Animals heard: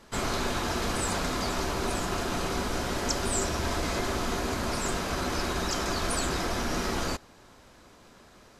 Rufous-collared Sparrow, unidentified bird